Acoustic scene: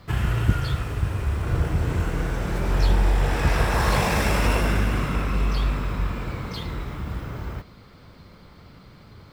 residential area